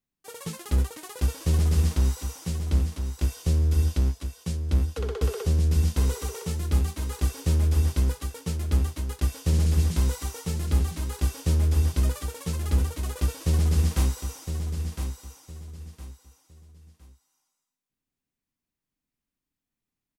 Little piece of music for crazy scene :)
Best regards!
electronic, loop, music, song